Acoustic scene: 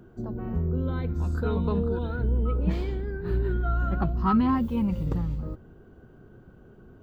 car